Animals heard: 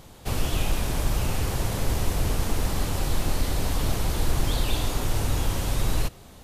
Eastern Wood pewee, Red-eyed Vireo